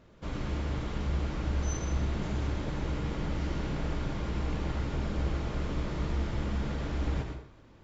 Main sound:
fan